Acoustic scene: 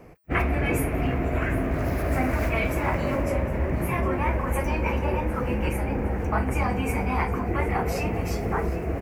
subway